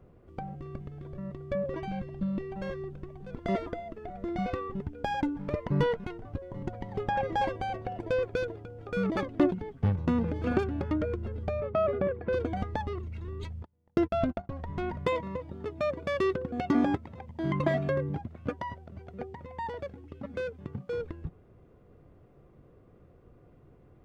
Experimental guitar
Guitar tapping it takes a while to begin
Guitar, experimental